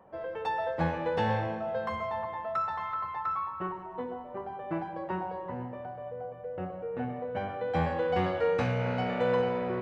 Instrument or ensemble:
solo piano